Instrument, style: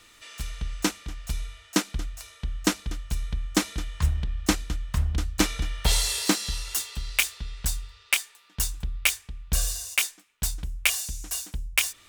drum kit, pop